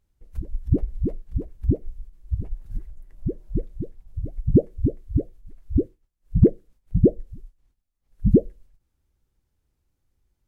A sheet of plastic being wiggled to create a bubbly effect. Nice and bouncy!
Recorded with a Zoom H4n.